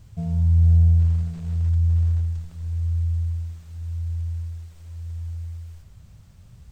Gong - percussion 12 02
Gong from a collection of various sized gongs
Studio Recording
Rode NT1000
AKG C1000s
Clock Audio C 009E-RF Boundary Microphone
Reaper DAW
ring, bell, drum, hit, ting, temple, percussion, chinese, clang, steel, gong, iron, metal, metallic, percussive